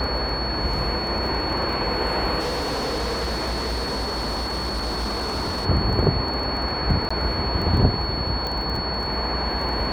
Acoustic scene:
street